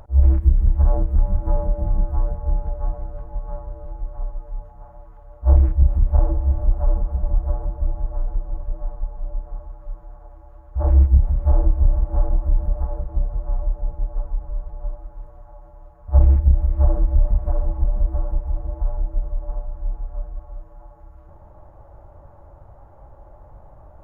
90 bpm C Key Low Bass
90, beat, bpm, C, delay, distortion, electronic, experimental, hard, key, loop, rhythmic, techno